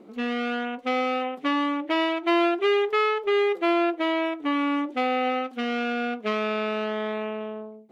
Sax Tenor - A minor - scale-bad-rithm-staccato-minor-harmonic
Part of the Good-sounds dataset of monophonic instrumental sounds.
instrument::sax_tenor
note::A
good-sounds-id::6229
mode::harmonic minor
Intentionally played as an example of scale-bad-rithm-staccato-minor-harmonic
good-sounds, scale